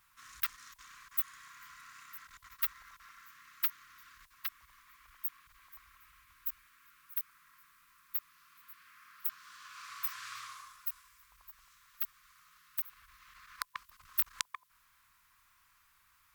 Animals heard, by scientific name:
Steropleurus brunnerii